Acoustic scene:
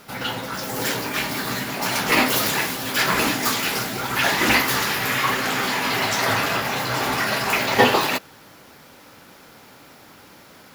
restroom